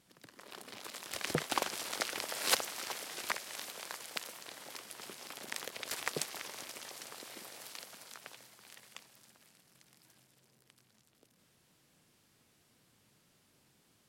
Small stone avalanche caused by dislodging some rocks from an overcrop.
Recorded with a Zoom H2 with 90° dispersion.
stone, slide, fall, destruction, avalanche, rock, rubble